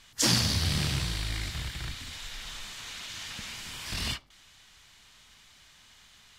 Letting Air Out Of Balloon Short
Death of balloon. Act 2.
air, air-flow, away, balloon, balloon-flying, blow, blowing, empty, fly, flying, flying-away, zoom-h2